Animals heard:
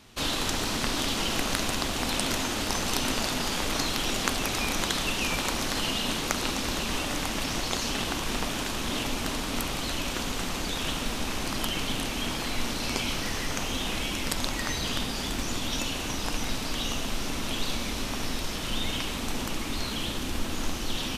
American Robin, Black-capped Chickadee, Black-throated Blue Warbler, Indigo Bunting, Red-eyed Vireo, Rose-breasted Grosbeak